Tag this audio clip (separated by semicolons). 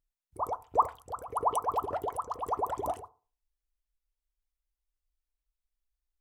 boiling; bubble; bubbles; bubbling; bubbly; liquid; potion; underwater; water